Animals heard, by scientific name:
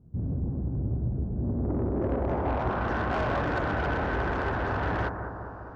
Magicicada septendecula